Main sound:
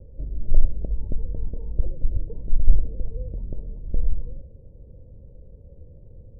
mosquito